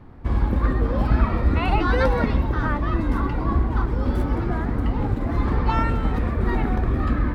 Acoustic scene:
park